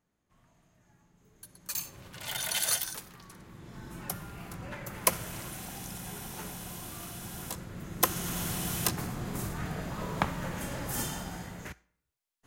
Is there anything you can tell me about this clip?
Recording of a self-serve soda fountain. Begins with ice falling into a cup followed by the drink filling up from a carbonated nozzle. Recorded in the East Village Commons dining hall at the University of Georgia using a Roland R-09.
carbonation, soda, ice-machine, ice, drink, soda-fountain